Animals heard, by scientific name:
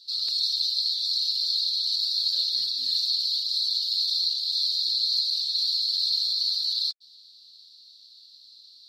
Cyclochila australasiae